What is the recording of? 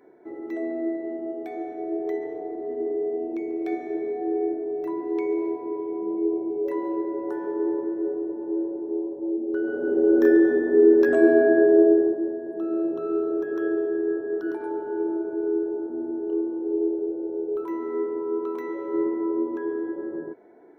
Sweet thang (instrumental edit)
Two detuned music boxes played in stereo against an vocoder soundscape.